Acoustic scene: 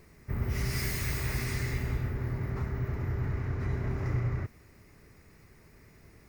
bus